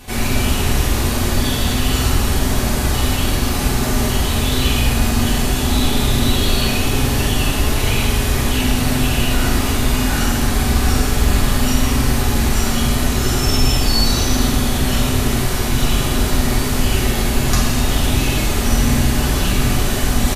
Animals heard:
American Crow, Black-throated Blue Warbler, Black-throated Green Warbler, Red-eyed Vireo, Rose-breasted Grosbeak, Unknown Mammal